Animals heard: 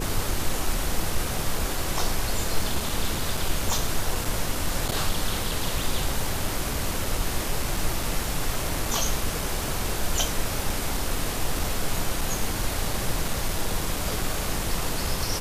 Northern Parula, Northern Waterthrush